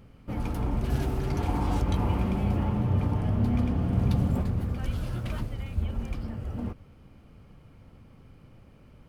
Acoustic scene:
bus